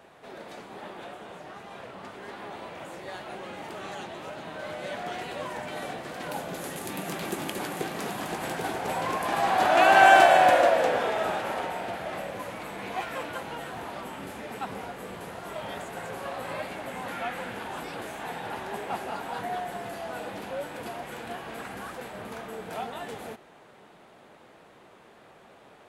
In the crowd while a mexican wave goes around at a cricket match.
cheering, cricket, wave, crowd, mexican